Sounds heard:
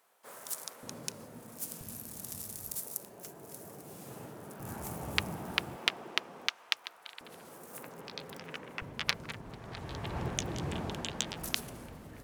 ocean, water